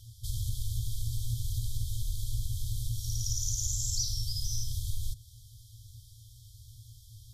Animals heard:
Black-throated Green Warbler, Northern Parula